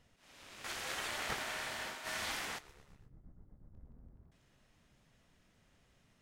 noisy drone sounds based on fieldrecordings, nice to layer with deep basses for dubstep sounds
drones, dub, experimental, fieldrecording, noise, reaktor, sounddesign